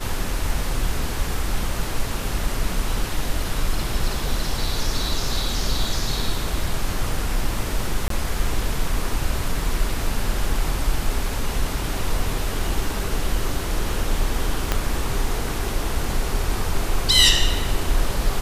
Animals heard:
Blue Jay, Ovenbird